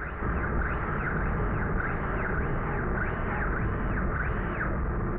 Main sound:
slide rail